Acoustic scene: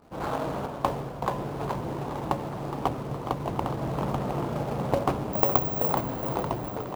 restaurant